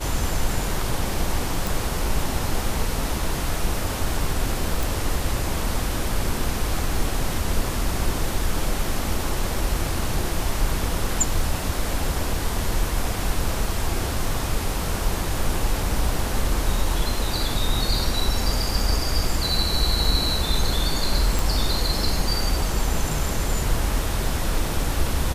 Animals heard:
Winter Wren